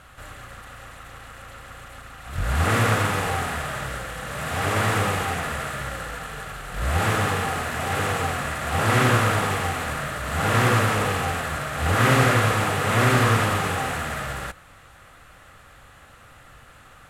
Henkilöauto, kaasutus / A car revving, Lada 1500 Combi, a 1981 model
Lada 1500 Combi, vm 1981. Käynnistys, kaasuttelua, moottori sammuu. Äänitetty auton edestä.
Paikka/Place: Suomi / Finland / Karkkila
Aika/Date: 03.10.1983
Auto, Yleisradio, Field-Recording, Autot, Autoilu, Finnish-Broadcasting-Company, Suomi, Tehosteet, Finland, Motoring, Soundfx, Yle, Cars